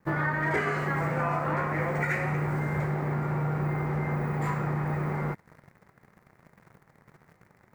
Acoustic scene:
cafe